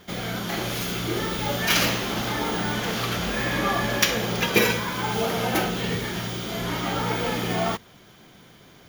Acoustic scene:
cafe